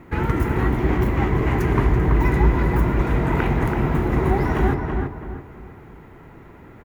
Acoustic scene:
residential area